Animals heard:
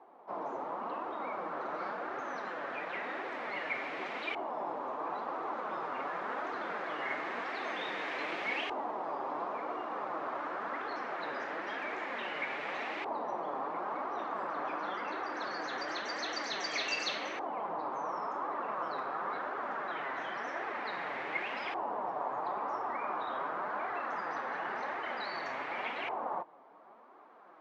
Gray Catbird, Ovenbird